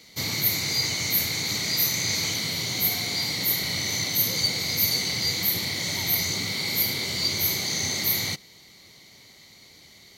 Recorded in Chiangmai. Sound Devices 664, two Sanken CS-3e (cardioid) in ORTF.